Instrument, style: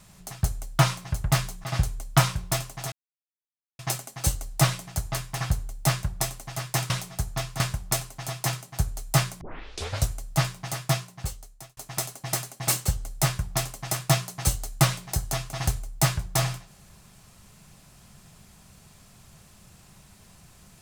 drum kit, dance